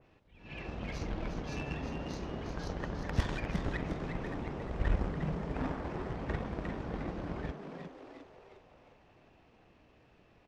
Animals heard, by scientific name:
Yoyetta repetens